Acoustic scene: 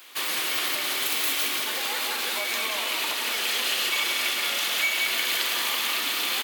residential area